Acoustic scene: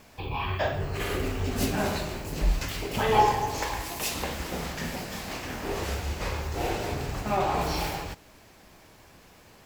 elevator